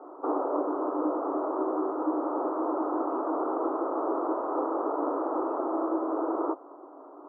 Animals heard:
Common Yellowthroat, Red-eyed Vireo